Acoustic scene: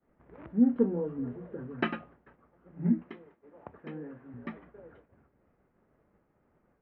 restaurant